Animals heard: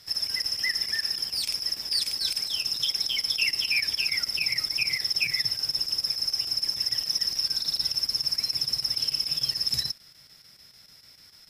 White Helmetshrike